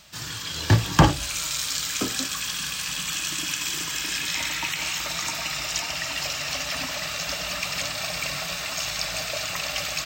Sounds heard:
cutlery dishes, running water